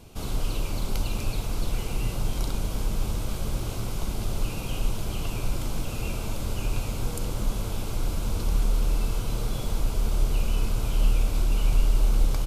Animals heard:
American Robin, Hermit Thrush, Ovenbird